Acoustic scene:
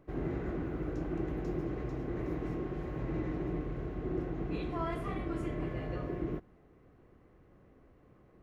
subway